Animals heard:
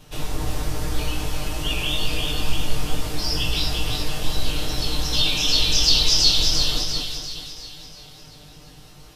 Ovenbird, Red-eyed Vireo